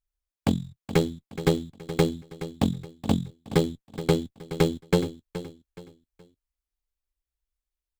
Live Edge Bassynth 01
dark electro bass synth
bass, electro, synth